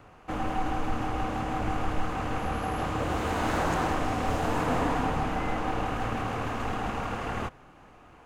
Diesel truck and small car
A diesel engine in the street pulling up, and taking off followed by a small car with a loud muffler. Recorded on a Tascam DR-07 in Chicago.
Car, Diesel-engine, Muffler, Public, Road, Street, Traffic, truck